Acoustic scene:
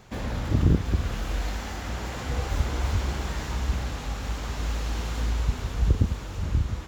street